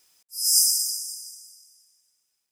flower blossom for game
android, arcade, delay, effect, event, game, mobile, reverb, sfx, sound, sound-design, synth